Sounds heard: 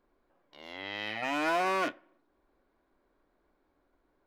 livestock and farm animals and working animals, animal